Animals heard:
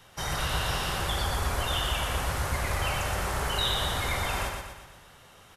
Gray Catbird